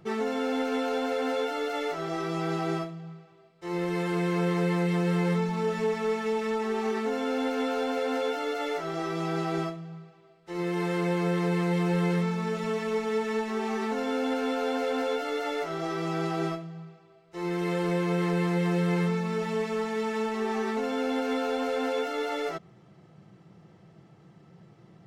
HH140 Strings
A String Pad from a recent track; at 140BPM.